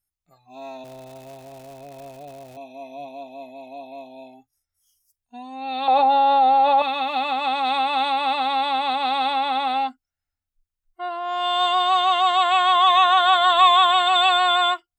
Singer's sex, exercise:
male, long tones